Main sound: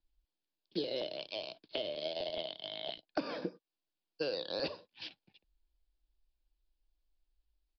throat clearing